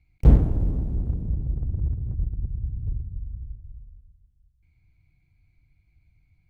A short explosion effect made with my mouth close to a microphone.
blowing, boom, explosion, ignition, mouth, noise, rumble, thunder, up, white